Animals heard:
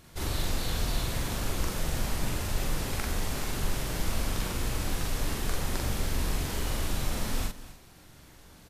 Hermit Thrush, Ovenbird